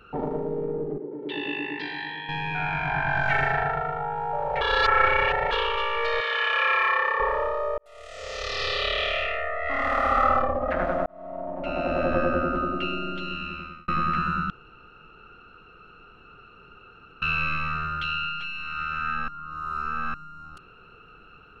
MOV. efecte rebot